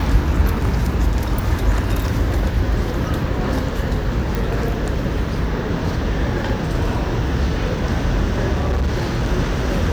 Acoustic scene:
residential area